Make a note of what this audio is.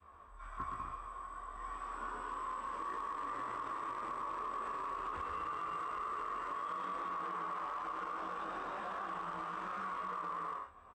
Hexacopter drone flight
I recorded this sound on the stage with Zoom H4n and Sennheiser shotgun mic.
hexacopter, copter, radio, pilot, flight, drone, control